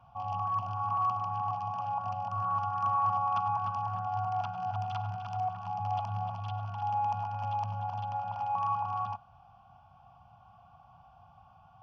One in a series of strange ambient drones and glitches that once upon a time was a Rhodes piano.